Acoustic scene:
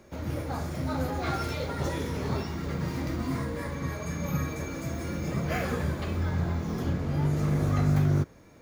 cafe